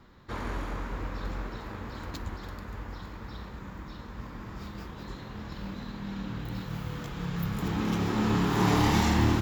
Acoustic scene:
street